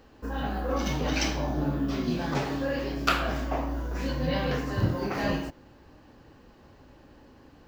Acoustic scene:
crowded indoor